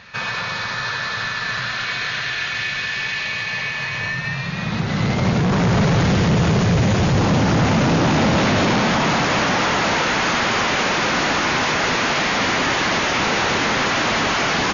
Afterburner sound
This is a USAF F-4 Phantom fighter from taxi, to engine run-up and then full afterburner takeoff.
afterburner, aircraft, engine, f-4, f4, fighter, jet, phantom, takeoff